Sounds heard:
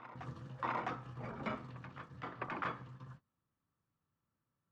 cutlery dishes, running water